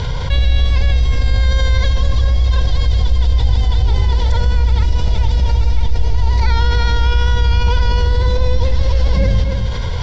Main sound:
mosquito